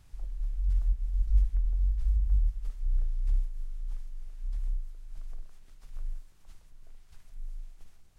Footsteps on grass medium pace daytime outdoors
OWI, grass, outdoors, slow, place, lawn